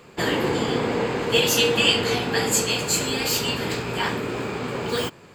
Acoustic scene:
subway